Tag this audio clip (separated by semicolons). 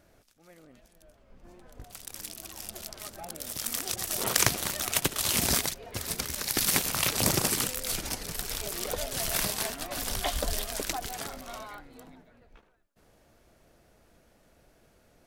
campus-upf; UPF-CS13; tin-foil